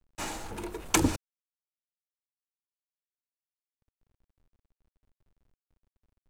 sliding object in draw
opening of the draw and an object slides in the draw.